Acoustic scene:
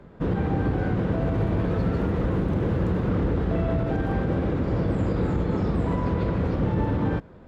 park